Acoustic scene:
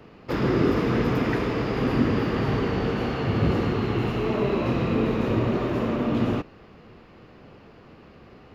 subway station